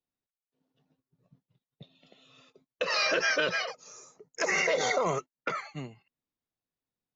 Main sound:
cough